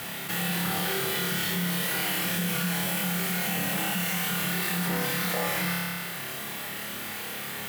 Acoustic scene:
restroom